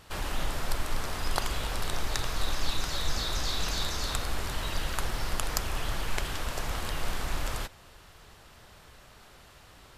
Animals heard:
Ovenbird, Red-eyed Vireo